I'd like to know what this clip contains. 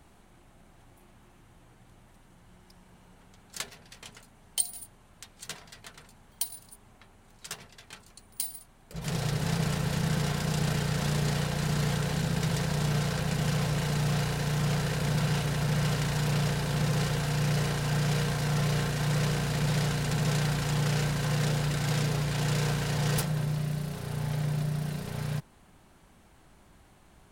Me at the gas station putting air in my tire recorded with my HP laptop and a Samson CO1U USB mic.